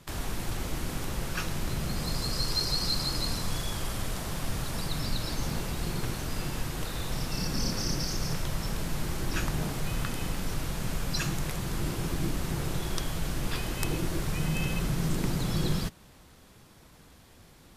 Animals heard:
Blue Jay, Magnolia Warbler, Red Squirrel, Red-breasted Nuthatch, Unknown, Winter Wren, Yellow-rumped Warbler